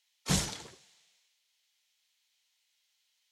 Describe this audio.
Hit Swing Sword Small 3
Small Sword hit/swing effect